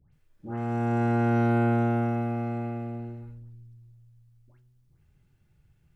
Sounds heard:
bowed string instrument, musical instrument, music